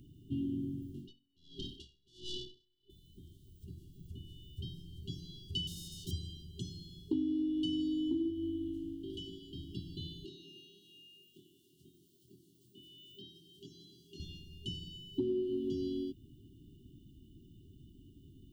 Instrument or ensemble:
solo piano